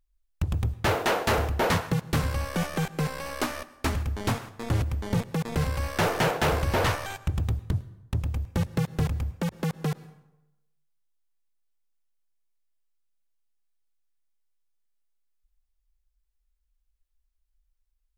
πŸ”₯ Loop action music for a indie game πŸ”₯
🌟 Podcast of free content 🌟
βœ… Join us on π —¬π —Όπ ˜‚π —§π ˜‚π —―π —²:
βœ… π —§π —²π —²π ˜€π —½π —Ώπ —Άπ —»π —΄ store:
βœ… π —™π —Ώπ —²π ˜€π —Όπ ˜‚π —»π —± page (foley for beginners):
❀️𝗦𝗨𝗣𝗣𝗒π —₯𝗧 𝗨𝗦 π —ͺπ —œπ —§π —› 𝗔 π —Ÿπ —œπ —žπ —˜ 𝗔𝗑𝗗 𝗦𝗛𝗔π —₯π —˜!
bits, 8-bit, action, loop, videogame, shoot, free, melody, game, 16-bit, synth, indie